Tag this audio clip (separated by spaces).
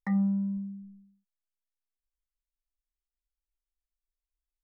instrument marimba percussion wood